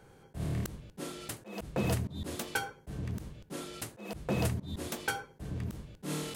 combination multi sample with vst slicex
beat, beats, breakbeat, breakbeats, drum, drum-loop, drumloop, drumloops, drums, hip, hiphop, hop, loop, loops, quantized, sample